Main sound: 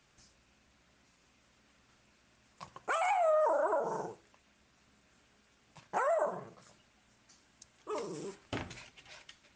dog bark